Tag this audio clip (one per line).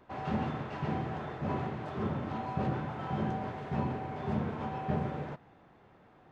drum
drumming
fieldrecording
manifa
manifestation
march
poland
pozna
street